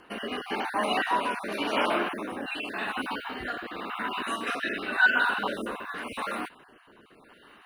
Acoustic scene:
cafe